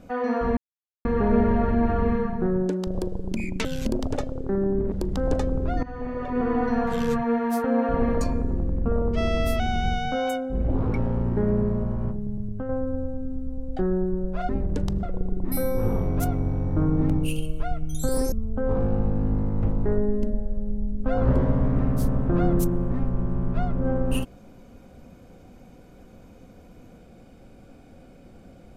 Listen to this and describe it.
Paranoia landing 1
This was originally a project for a class were I used a MIDI controller to input controller messages into a Korg NSR5 synthesizer. This is what I came up with it's all done with sliders and knobs. Enjoy!